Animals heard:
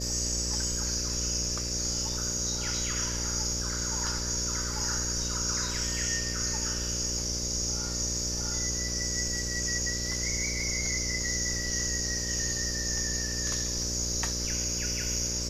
Buff-breasted Wren, Rufous-fronted Antthrush, Thrush-like Wren, White-flanked Antwren